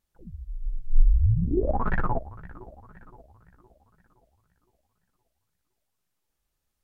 moaning, slow filter sweep on 2 osc a whole step apart. elektron sfx60's SWAVE ENS machine. besides the filter base and width being swept, the pulse width of the osc is also being modulated. this sound is soloed from 060102yohaYohLoop128steps117bpmMulch